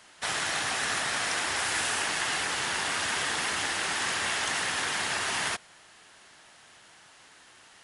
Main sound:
stream or river